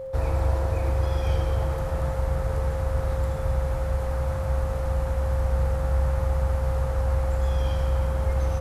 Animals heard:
Blue Jay, Downy Woodpecker